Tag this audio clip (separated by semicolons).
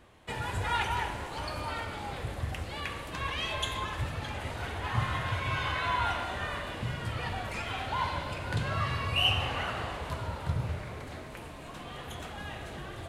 cheering; clapping; crowd; netball; stadium